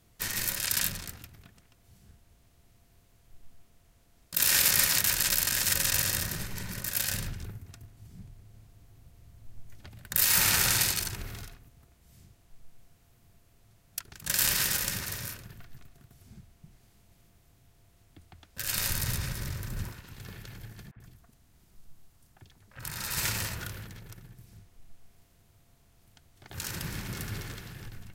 FP Burial In Wooden Coffin
Recording of earth shoveled onto "coffin" from the perspective of the occupant. Made with a home-made binaural microphone attached to a wig head, a box, a plastic tub and corn.
binaural, burial, horror